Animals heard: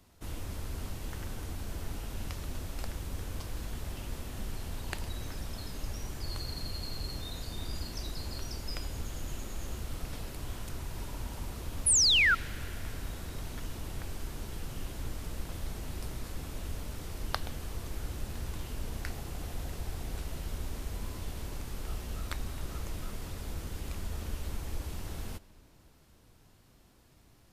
Winter Wren